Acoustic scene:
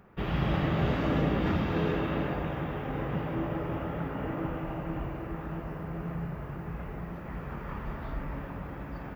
residential area